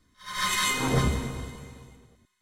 accordion crescendo 5
accordion band filtered remix
accordion, crescendo, transformation